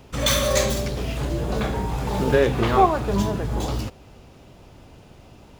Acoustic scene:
restaurant